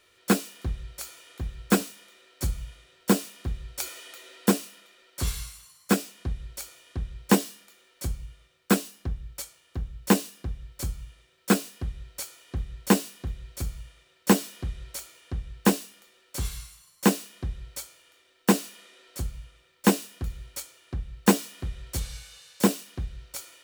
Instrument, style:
drum kit, rock